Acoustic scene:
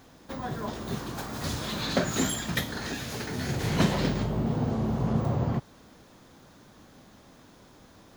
bus